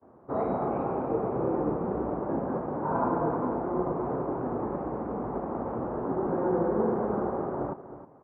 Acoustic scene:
subway station